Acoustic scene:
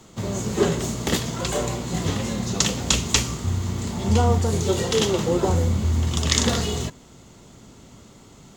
cafe